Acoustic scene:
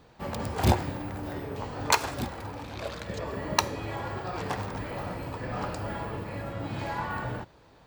cafe